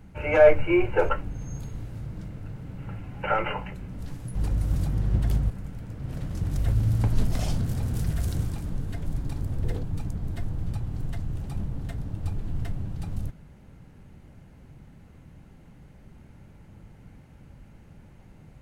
The sound here is of a university shuttle service within its campus.
Door, Free, Ride, Road